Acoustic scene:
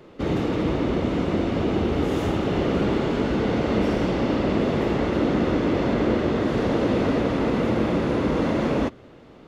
subway station